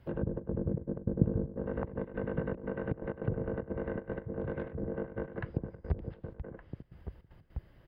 Recording of a steam iron in use